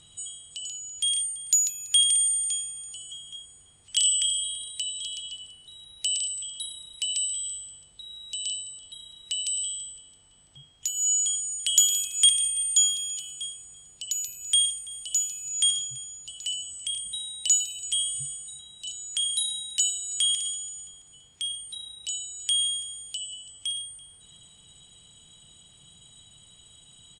Metal Windchime (Plain) - A MakeNoise Morphagene Reel
A plain recording of a high-pitched, metal windchime. The reel is divided into two, long halves: one with the sound playing forwards and one with it playing in reverse. This means I can easily switch from forward to reverse without tuning issues, simply by applying CV to the Morphagene's 'Slide' control.
chime, spell, morphagene, wind-chime, mgreel, chiming, reel, windchime, sparkly, ring, jingle, ringing, sparkle, makenoise, tinkle, ting, bell, tinkling, clang, ping, metallic, chimes, ding